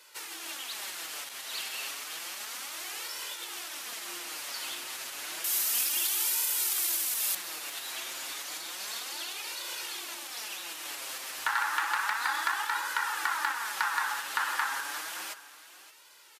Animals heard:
Blackburnian Warbler, Ovenbird, Red-eyed Vireo, Yellow-bellied Sapsucker